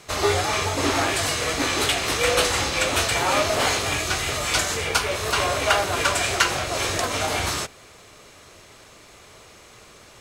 market ext alley hardware repair shops like Waterworld metal banging and grinding lowtrim workshop version Mbale, Uganda, Africa 2016
alley, hardware, market, repair, shops, Waterworld